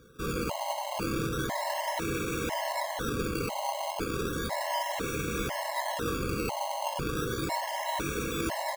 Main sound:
fan